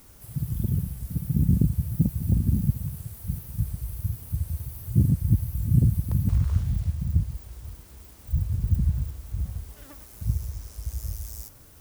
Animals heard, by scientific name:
Stenobothrus nigromaculatus